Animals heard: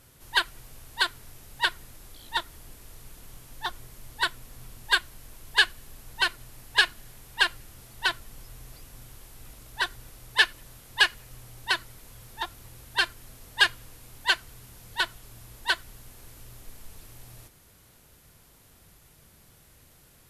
Erckel's Francolin, Eurasian Skylark